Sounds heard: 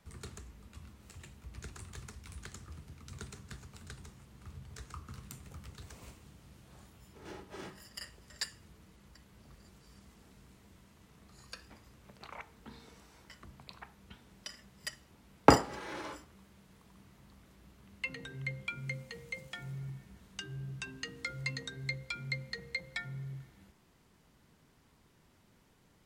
cutlery dishes, keyboard typing, phone ringing